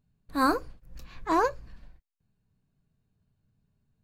Creature voice asking